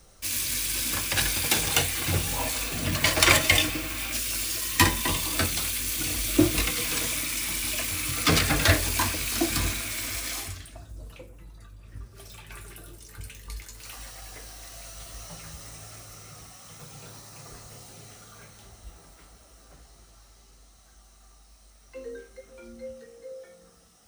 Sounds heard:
cutlery dishes, phone ringing, running water